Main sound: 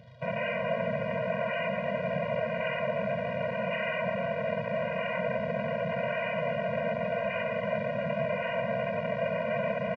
slide rail